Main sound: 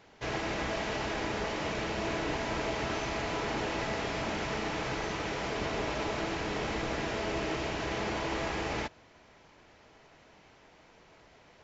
fan